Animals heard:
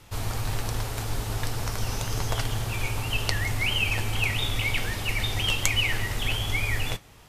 Black-throated Blue Warbler, Rose-breasted Grosbeak